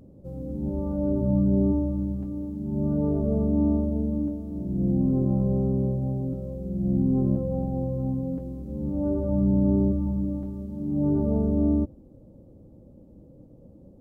volca fm on ambient loop